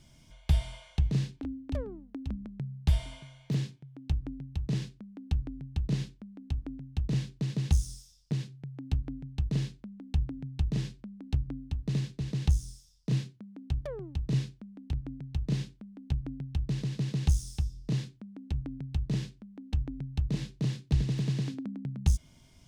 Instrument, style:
drum kit, rock